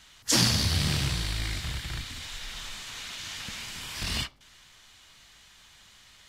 Letting Air Out Of Balloon Short
Death of balloon. Act 2.
air, air-flow, away, balloon, balloon-flying, blow, blowing, empty, fly, flying, flying-away, zoom-h2